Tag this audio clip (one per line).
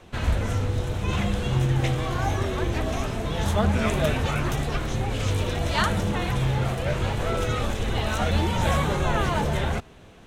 Amsterdam
binaural
binaurals
crowd
crowd-ambience
crowd-noise
Day
Dutch
feast
field-recording
holiday
king
kings-day
kingsday
Koningsdag
music
national-feast
noise
outdoors
queen
queensday
stereo
the-Netherlands
voices
Willem-Alexander